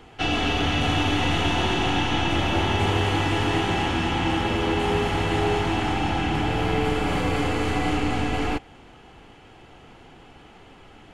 Tomb Echo Experiment by Lisa Hammer
This is meant to be a great soundscape for a horror film or post-apocalypse scene. The listener is meant to be put in a state of dread, like they are walking into Dracula's tomb. I like to meditate to it.
suspense, frightful, drone, dramatic, haunted, ominous, soundscape, deep, imminent, shady, terrifying, Gothic, sinister, spectre, spooky, anxious, soundtrack, tomb, phantasm, horror, scary, macabre, thrill, dark, creepy, fear, drama, phantom, terror, film